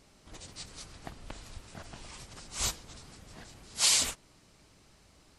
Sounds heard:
fart